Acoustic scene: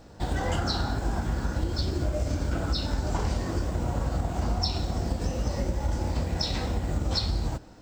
residential area